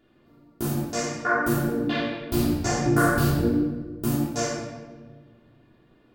Even more synth stuff
awesome, loops, sounds, synthesizer